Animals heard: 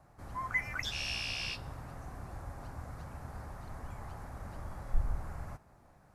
Blue Jay, Red-winged Blackbird